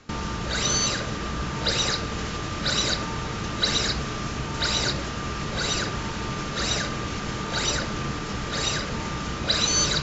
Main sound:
slide rail